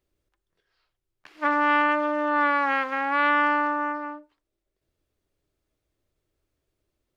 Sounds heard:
trumpet, brass instrument, musical instrument, music